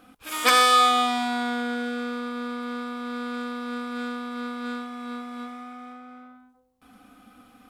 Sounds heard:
harmonica, musical instrument, music